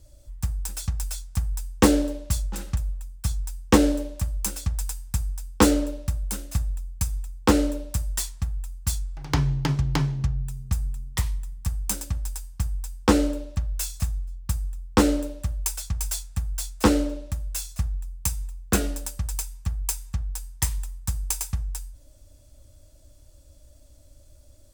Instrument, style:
drum kit, reggae